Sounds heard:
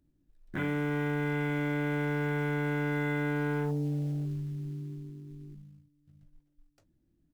bowed string instrument, musical instrument, music